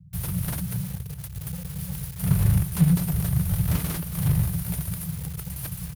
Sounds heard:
bird, wild animals, animal